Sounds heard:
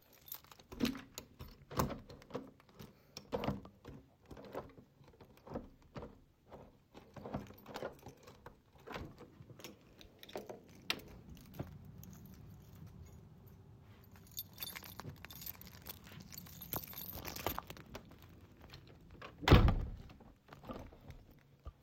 door open close, keychain